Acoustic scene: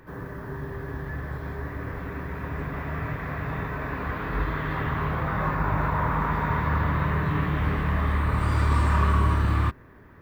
street